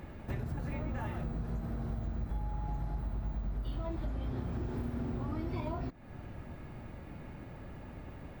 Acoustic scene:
bus